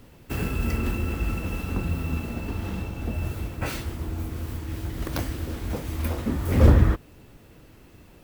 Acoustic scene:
subway